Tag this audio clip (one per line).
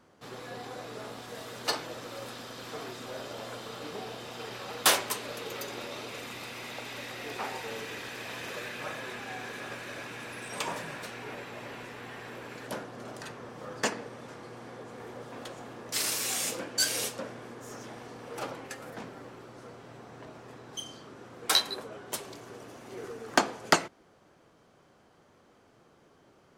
barista
cappucino
coffee
espresso
shop